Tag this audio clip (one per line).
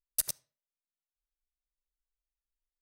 Scissors-Jump
Video-Game